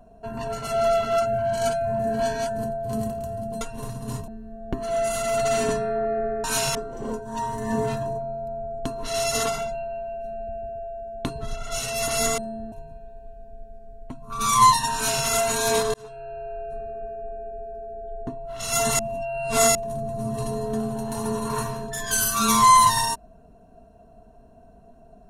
Metallic high pitched scraping
Bits of metal being scraped and cracked against various surfaces. Can be hard to listen to at times. Use in a scary movie or anywhere you need to create a disturbing, uneasy effect.